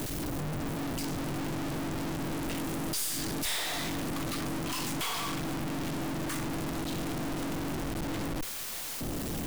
Cola opening, recording with ZOOM, no fx.
opening, pepsicola